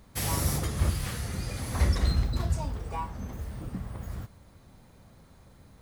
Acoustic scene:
bus